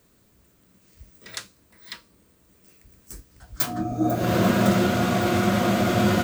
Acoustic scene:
kitchen